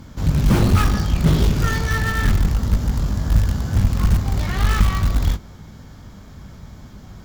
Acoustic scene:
park